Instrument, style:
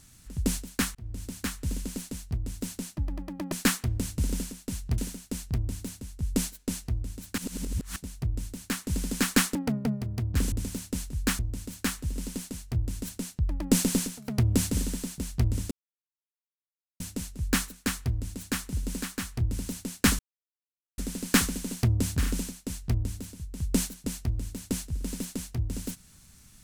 drum kit, latin